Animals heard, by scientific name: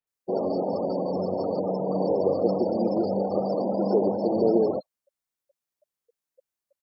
Cicada orni